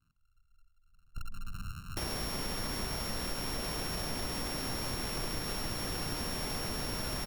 Dinosaur Far off dinosaur step
A simple 'far of dinosaur step' that I created. The 101 Sound Effects Collection.
roar, t-rex, breath, monster, step, dinosaur, creature, stomp, dino, growl